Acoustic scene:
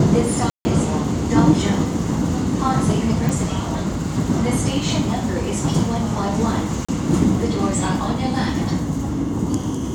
subway